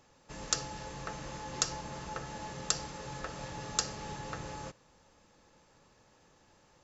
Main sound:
valve